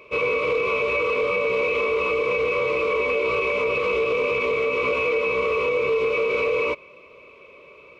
atmosphere noise 004
White noise processed with FIR-filter.
atmosphere, engine, film, horror, industrial, noise, sci-fi